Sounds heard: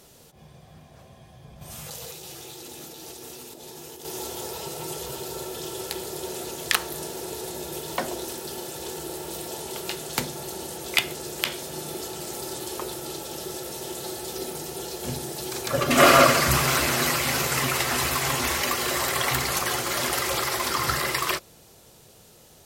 running water, toilet flushing